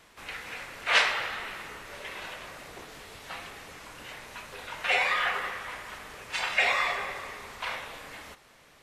18.03.2010: about 16.00 tenement courtyard ambience on Górna Wilda street on Wilda district in Poznań (Poland). general ambience of the courtyard. The first one warmer day in that year. There are audible: two janitors who are coughing, barking dog, some puff-puff sound (I have no any idea from where) and the traffic sound in the background.
ambience, barking, city, coughing, courtyard, field-recording, janitor, noise, poland, poznan, squel, voices, wilda